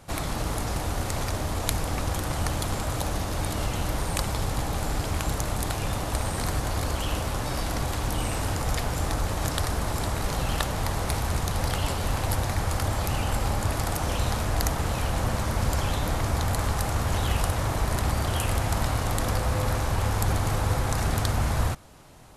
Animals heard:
Red-eyed Vireo